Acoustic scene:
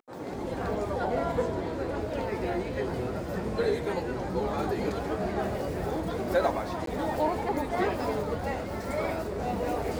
crowded indoor